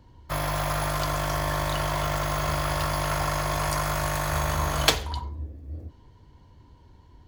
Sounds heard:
coffee machine